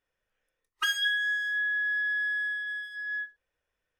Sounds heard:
wind instrument and woodwind instrument, musical instrument, music